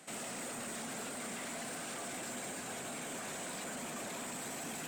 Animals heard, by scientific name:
Platypleura kaempferi